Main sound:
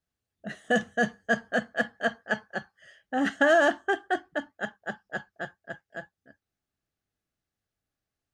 laughter